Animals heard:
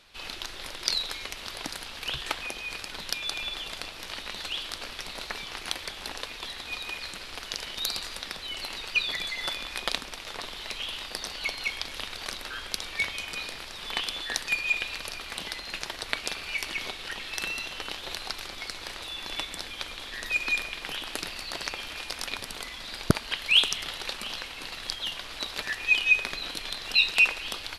Iiwi